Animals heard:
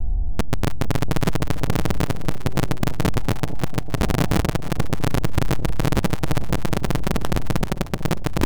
Hawaiian Petrel